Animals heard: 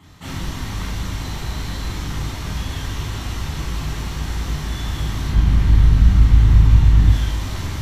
Blue Jay